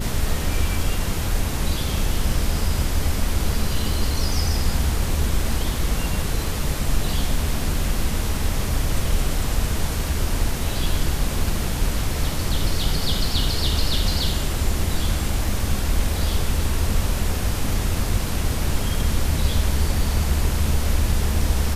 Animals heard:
Black-throated Green Warbler, Golden-crowned Kinglet, Hermit Thrush, Ovenbird, Yellow-bellied Flycatcher, Yellow-rumped Warbler